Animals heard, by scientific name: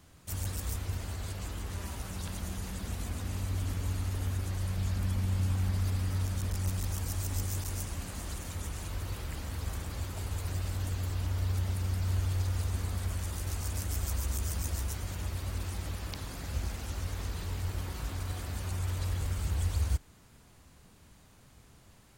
Pseudochorthippus parallelus